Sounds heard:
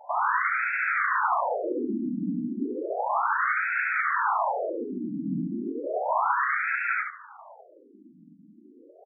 traffic noise and roadway noise, motor vehicle (road), vehicle